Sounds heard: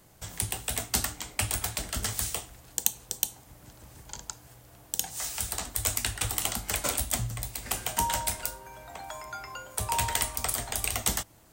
keyboard typing, phone ringing